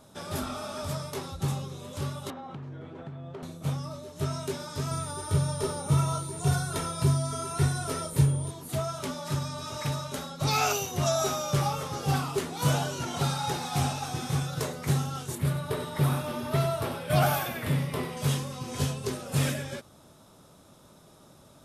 Islamic Zikr sufi Nakshibandi
Recoding made in Turkey of a Sufi religious ceremony.
nakshibandi haqqani dergah sufis made zikr, referred to Allah
Allah, islamic, Nakshibandi, referred, song, sufi